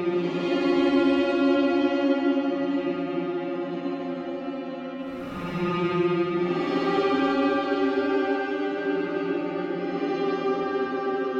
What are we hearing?
Jazz or blues piano samples.